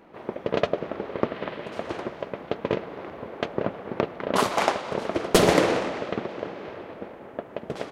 Recorded with the zoom recording device on New Year's Eve 01.01.2019 in Hessen / Germany. A firework in a small town.
cinematic, drone, strikes, New-Years-Eve, boom, film, dark, soundscape, dramatic, bangers, ambient, suspense, movie, horror, background-sound, atmosphere, Rockets, ambience, firework, shot, mood, blasts, background, cannon, guns, hollywood